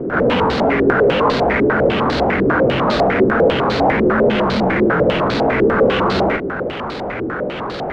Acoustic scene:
cafe